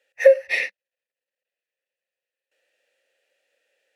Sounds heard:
gasp, breathing, respiratory sounds